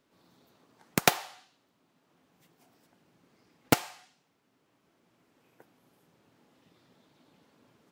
Magnet on refrigerator
A thin refrigerator magnet taken on and off a metal refrigerator door
magnet, door, fridge, refrigerator, thin